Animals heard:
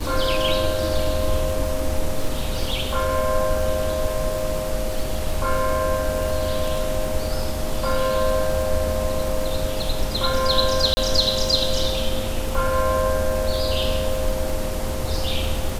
Eastern Wood pewee, Ovenbird, Red-eyed Vireo